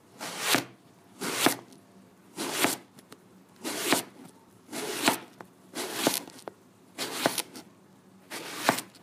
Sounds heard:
domestic sounds and home sounds